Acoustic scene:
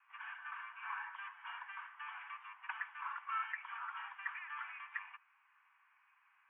car